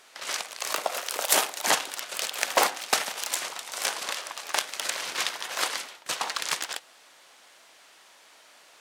Book Torn Apart
The sound of a pocket-sized book (or perhaps a newspaper or magazine) being torn apart.
newspaper, tear